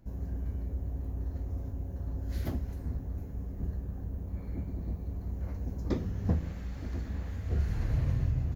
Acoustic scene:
bus